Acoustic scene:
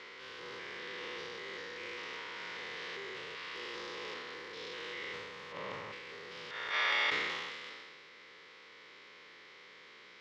kitchen